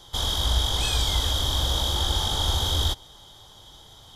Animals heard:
Gray Catbird